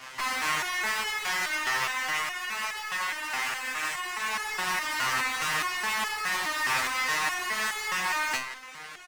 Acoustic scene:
street